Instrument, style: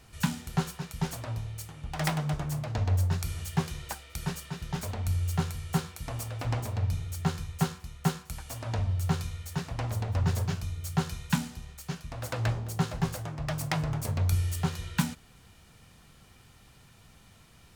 drum kit, latin